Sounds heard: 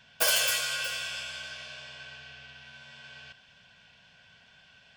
hi-hat, cymbal, percussion, musical instrument, music